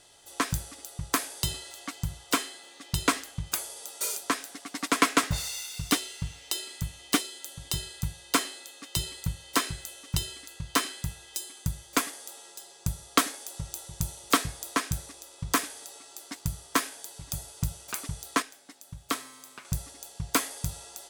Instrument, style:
drum kit, funk